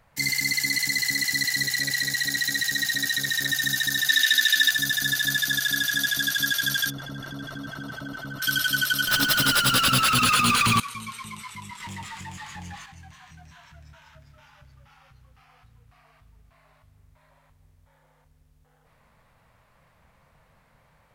alias effecting
Sampled impression of one of the sounds I made on my Roland D50.
D50, extreme, Synthesizer